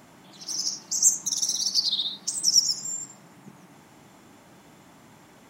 4amBirds CityCentre
Some birds (wrens and crow?) recorded at 4am in Newcastle City Centre.
4am, birdsong, field-recording-uk, nature, spring